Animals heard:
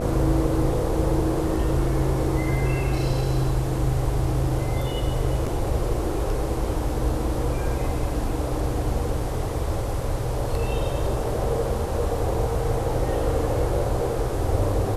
Wood Thrush